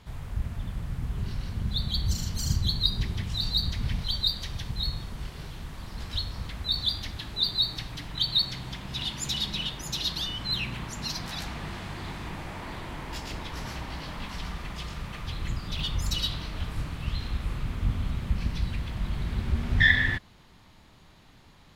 Juri nie oszczędza gardła w niedzielne popołudnie
This is my favourite bird - hippolais icterina which is singing near my house. It was recorded in Kielce, in Poland with Zoom H2N (XY).
nature, birdsong, relaxing, ambient, singing, pajaro, spring, screaming, Hippolais-icterina, animal, birds, field-recording, bird, naturaleza, squeaking